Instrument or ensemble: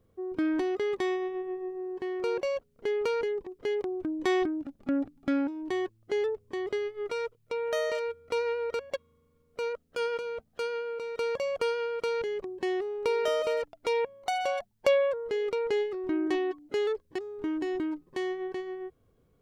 acoustic guitar